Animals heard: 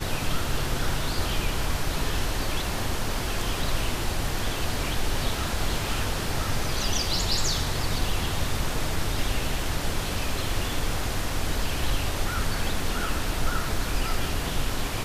American Crow, Chestnut-sided Warbler, Red-eyed Vireo